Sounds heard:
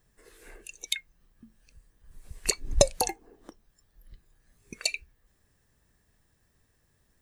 liquid